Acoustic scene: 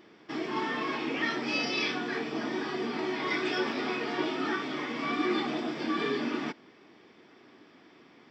park